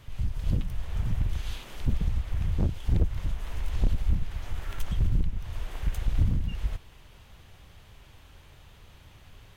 Walking on the dock by the Hudson in the Gantries in Queens in the morning. Dock walking mic wind.